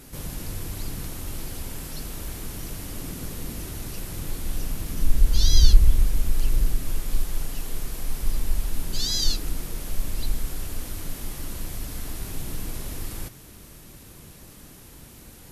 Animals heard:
Hawaii Amakihi, House Finch